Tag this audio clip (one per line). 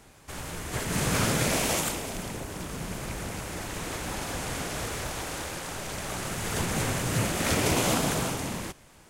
sea
field-recording
waves
water